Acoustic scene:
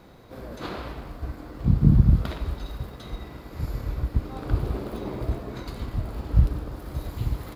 residential area